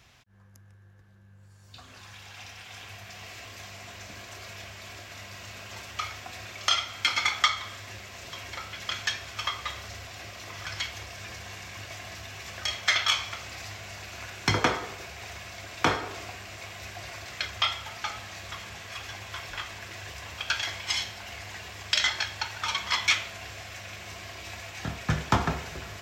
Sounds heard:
running water